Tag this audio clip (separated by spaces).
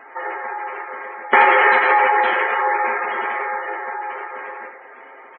drums one-shot snare